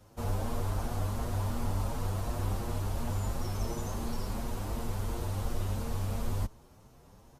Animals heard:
Brown Creeper